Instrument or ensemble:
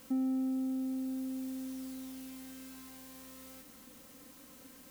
piano